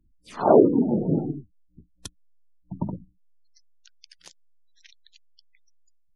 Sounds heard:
packing tape and duct tape, domestic sounds and home sounds